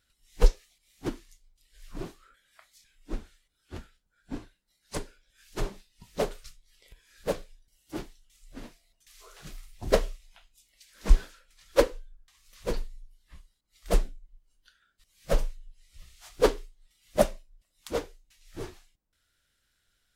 Swoops for fight etc
Some shwooshes i made for a shot film of mine